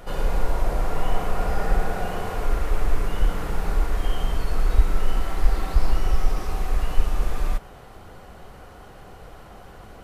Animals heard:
Hermit Thrush, Northern Parula